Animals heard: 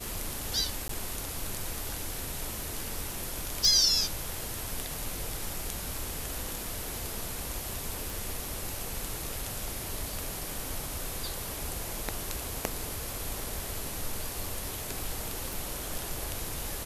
Hawaii Amakihi